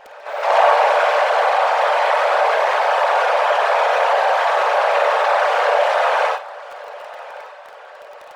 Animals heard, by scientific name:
Poecilimon nobilis